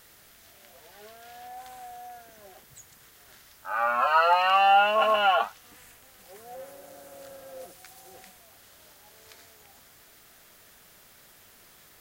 20100910.deer.watchers
inside a car, someone (Gustavo) takes pictures of roaring male Red-deer at Donana National Park (S Spain). The camera was a Nikon D300 with telephoto lens. Sennheiser MKH30 + MKH60 into Shure FP24 preamp, Olympus LS10 recorder. Decoded to mid-side stereo with free Voxengo VST plugin.
photography, field-recording, safari, nikon, shutter, camera, red-deer, male, nature, donana, rut, sex, roaring